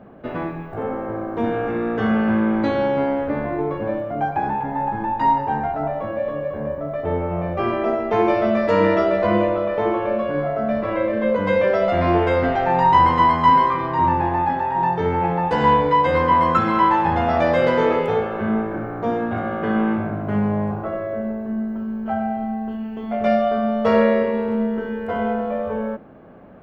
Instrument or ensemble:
solo piano